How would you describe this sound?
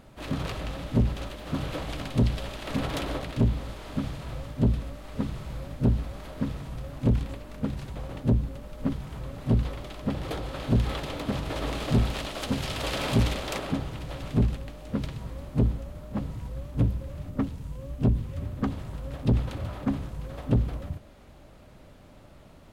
Windscreen Wipers in the Rain Loop (3)
Fully Loopable! Rain and wind with wipers on a fast speed recorded inside a car.
For the record, the car is a Hyundai Getz hatchback.
The audio is in stereo.
pitter-patter, ambient, ambience, automobile